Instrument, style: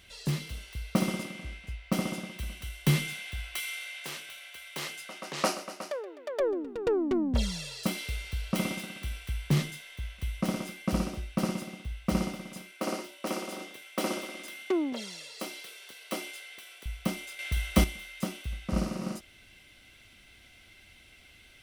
drum kit, latin